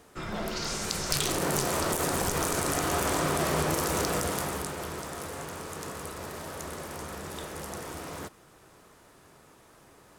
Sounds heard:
bathtub (filling or washing), domestic sounds and home sounds